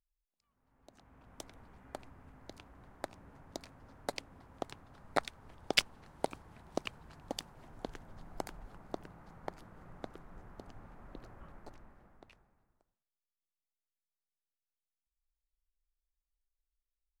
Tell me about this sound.
20 hn footstepsConcreteHH
High Heeled shoe footsteps on concrete walkway.
footsteps, concrete, high-heeled-shoe